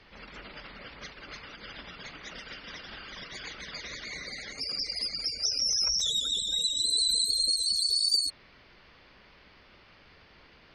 Tea kettle htng to whistle elec range
Tea kettle on electric range heating to boil-whistle
boiling, kettle, steam, whistle